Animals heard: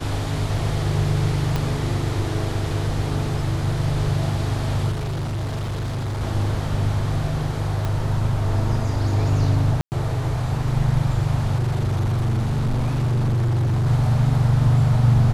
Chestnut-sided Warbler